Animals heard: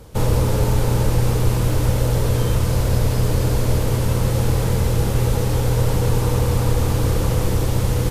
Yellow-rumped Warbler